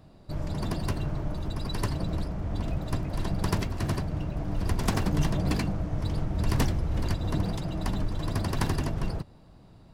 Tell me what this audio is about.
bus rattly TV frame metal plastic squeak
bus, frame, metal, plastic, rattly, squeak